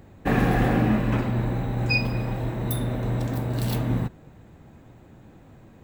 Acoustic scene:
elevator